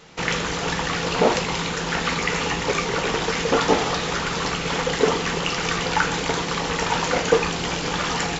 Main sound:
pump